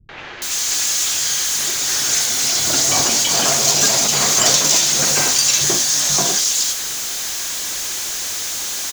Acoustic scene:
kitchen